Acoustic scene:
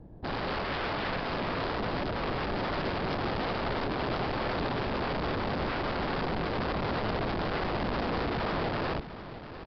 elevator